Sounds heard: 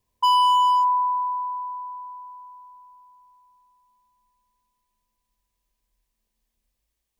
mallet percussion, percussion, musical instrument, music